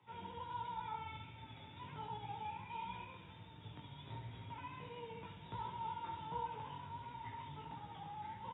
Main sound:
mosquito